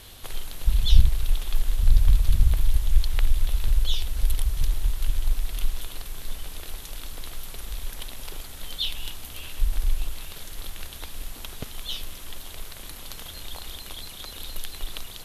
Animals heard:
Hawaii Amakihi